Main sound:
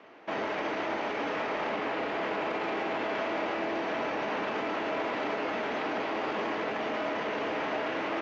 fan